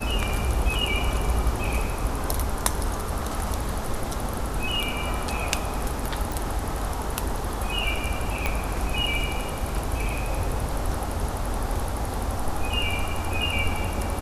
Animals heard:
American Robin